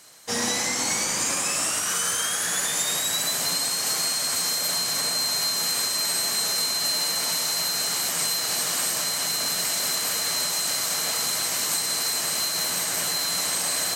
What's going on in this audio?
jetcar start01
startup of a jet powered race car
audio ripped from HV40 video using Premiere Pro CS6
taken at Alaska Raceway Park